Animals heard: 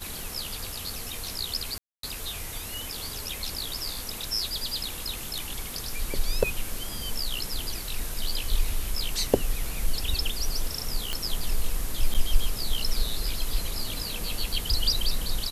Eurasian Skylark, Hawaii Amakihi